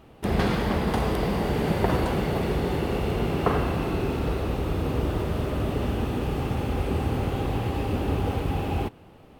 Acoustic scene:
subway station